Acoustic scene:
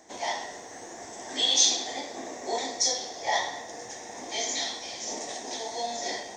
subway